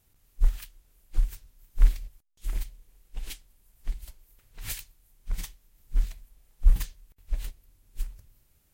Walking on a tatami
footstep, footsteps, Japan, Japanese, walk